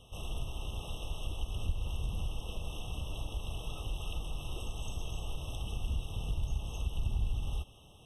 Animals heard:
American Crow, Black-capped Chickadee